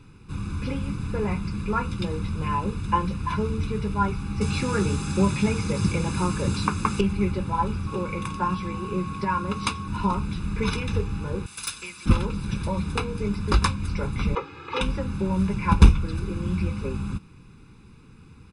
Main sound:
airplane